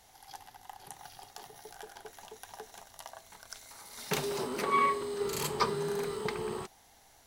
Coffee machine - Full cycle
Saeco Incanto Delux doing it's thing. Full cycle.